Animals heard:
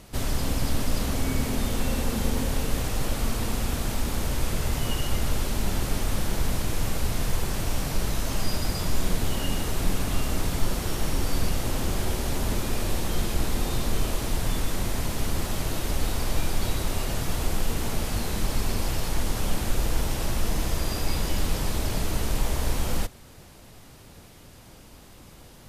Black-throated Blue Warbler, Black-throated Green Warbler, Blue Jay, Hermit Thrush, Ovenbird